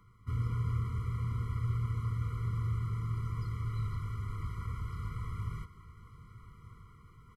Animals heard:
Gray Catbird